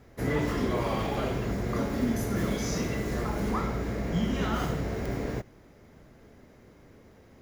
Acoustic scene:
cafe